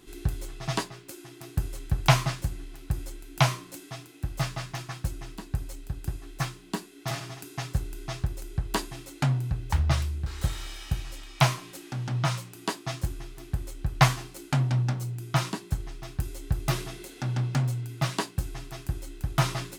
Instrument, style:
drum kit, rock